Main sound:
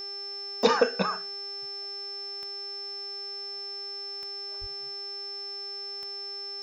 cough